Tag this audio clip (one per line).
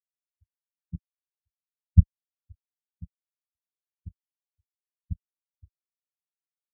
base
bass
beat
clap
dance
disco
drum
electronic
kick
leads
loop
original
pop
snare
synth
techno
Tecno
track